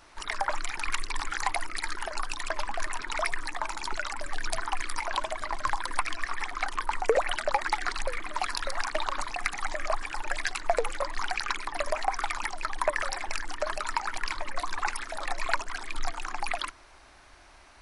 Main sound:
stream or river